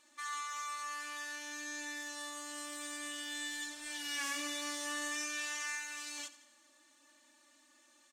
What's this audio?
iphone recording of wood milling a door